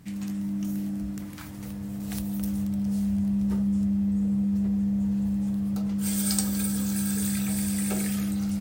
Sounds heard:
running water